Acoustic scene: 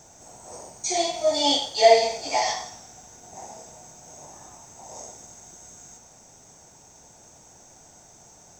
subway